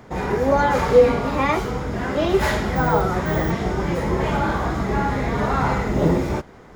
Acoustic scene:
crowded indoor